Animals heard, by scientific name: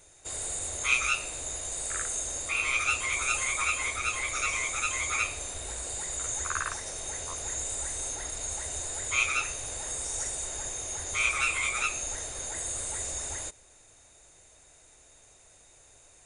Boana albomarginata, Leptodactylus notoaktites, Phyllomedusa distincta